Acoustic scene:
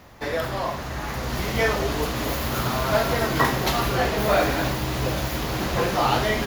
restaurant